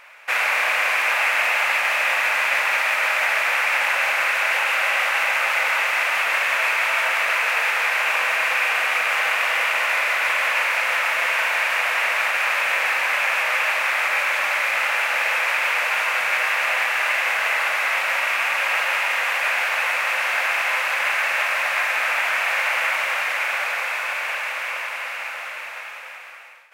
This sample is part of the "Space Drone 3" sample pack. 1minute of pure ambient space drone. Another dense industrial atmospheric drone.
ambient, soundscape, space, reaktor, drone